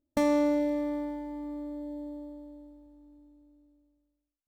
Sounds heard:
acoustic guitar, guitar, plucked string instrument, musical instrument, music